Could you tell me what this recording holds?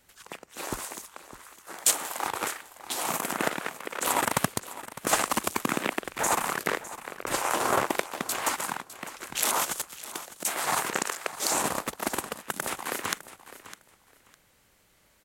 Walking in the snow.
walking, Panska, footsteps, snow